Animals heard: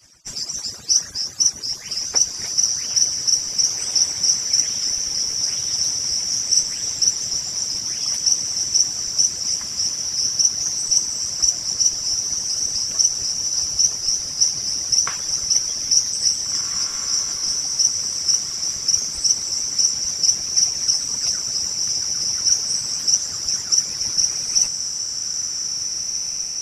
Amazonian Grosbeak, Little Tinamou, Plumbeous Antbird, Ruddy Pigeon, Screaming Piha, Thrush-like Wren